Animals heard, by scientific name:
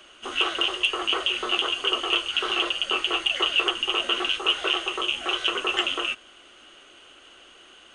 Boana faber, Physalaemus cuvieri, Scinax perereca, Sphaenorhynchus surdus